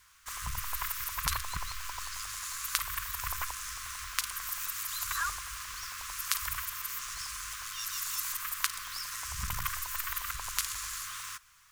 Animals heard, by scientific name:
Poecilimon superbus